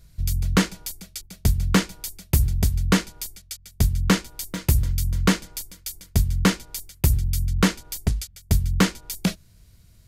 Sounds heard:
drum, drum kit, percussion, musical instrument, music